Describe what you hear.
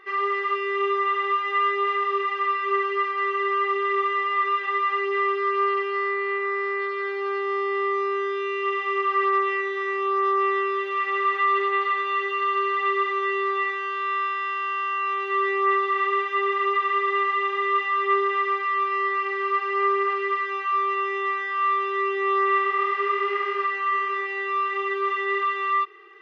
EBow guitar drone - G3
An EBow-ed guitar drone in the key of G minor
In this instance the note sustained is G3
Performed with an EBow on a Gibson SG with P90 pickups
Can be layered with the other drones in this pack for a piece of music in Gm
drone, EBow, G-minor, guitar, sustained-note